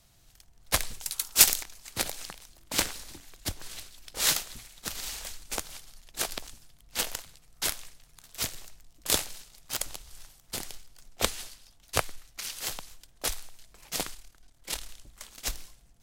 Stomping through the forest. Breaking snapping twigs. rustling leaves